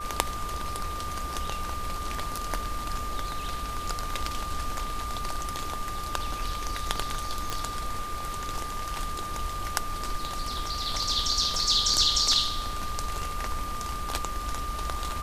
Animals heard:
Ovenbird, Red-eyed Vireo